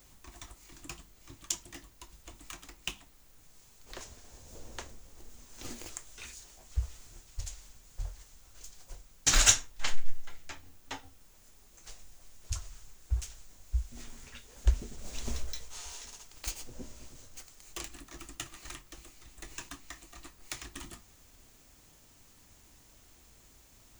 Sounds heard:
footsteps, keyboard typing, window open close